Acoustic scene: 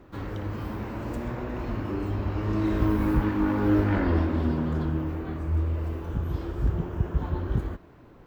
residential area